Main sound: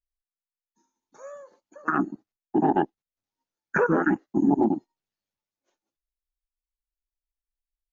cough